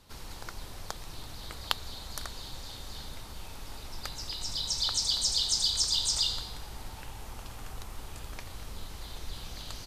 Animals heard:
Ovenbird